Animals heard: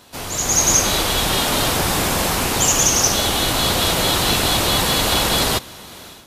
Black-capped Chickadee